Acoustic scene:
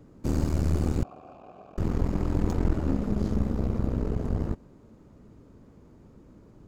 bus